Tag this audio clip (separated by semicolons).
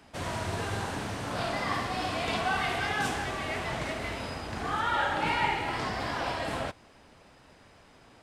Basketball; Kids; School; Outdoors; Playing; Crowds; Ambience